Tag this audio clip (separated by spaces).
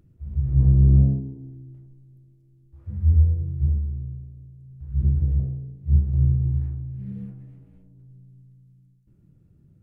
framedrum squeaking